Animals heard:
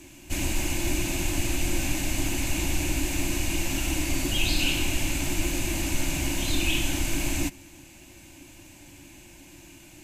Red-eyed Vireo